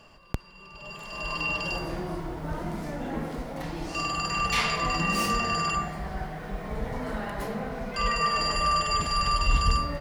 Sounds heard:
telephone, alarm